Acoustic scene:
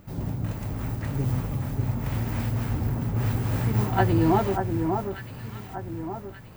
car